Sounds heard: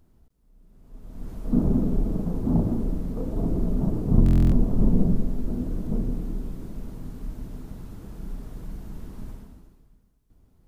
thunder, rain, water, thunderstorm